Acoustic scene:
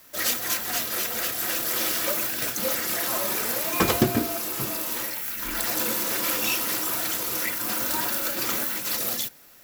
kitchen